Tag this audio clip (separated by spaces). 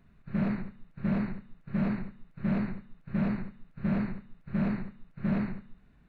turning swing turn